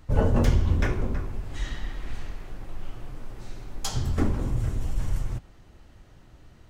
Elevator ascending two floors. Minor peaking when the doors open/close. Sound of my breathing. Recorded at Shelby Hall, The University of Alabama, spring 2009.